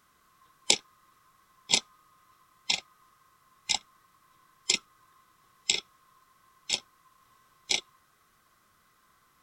A clock ticking. can be used for ambience, mouse-over/clicking, or whatever.